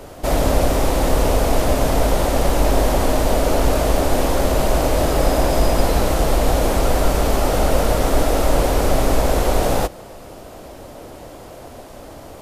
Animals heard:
Black-throated Green Warbler